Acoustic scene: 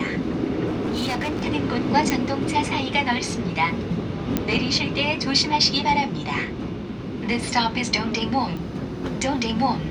subway